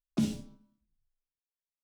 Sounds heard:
snare drum, drum, percussion, musical instrument, music